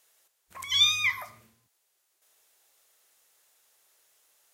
sound of Kitty